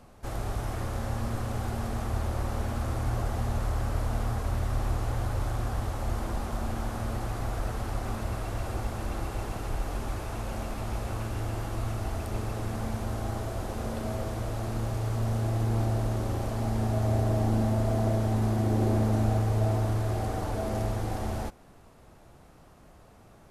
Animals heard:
Northern Flicker